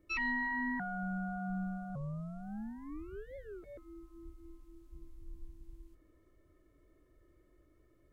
20060729.lid.pitch
Rode NT4 > MZ-N10 MD
metal, processed